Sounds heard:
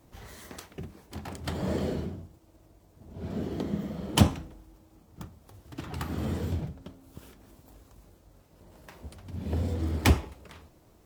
wardrobe drawer open close